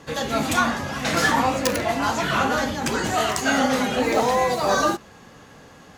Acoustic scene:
restaurant